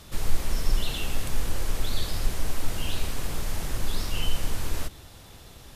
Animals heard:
Red-eyed Vireo